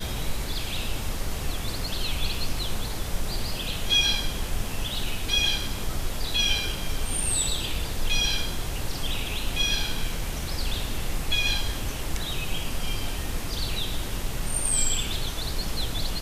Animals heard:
American Robin, Blue Jay, Common Yellowthroat, Red-eyed Vireo